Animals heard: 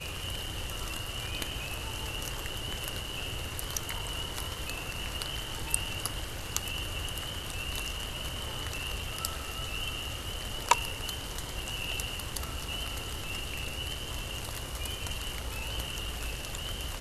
Canada Goose